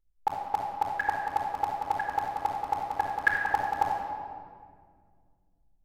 Sidash Tick
Tick (V'')
Click track - 220/12/32
Echo
Envelope Tool